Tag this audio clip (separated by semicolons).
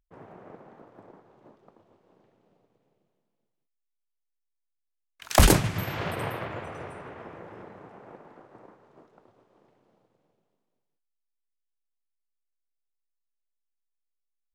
shot; shooting; warfare; war; soldier; army; big; gun; rifle; projectile; shoot; heavy; weapon; firing; military; attack; fire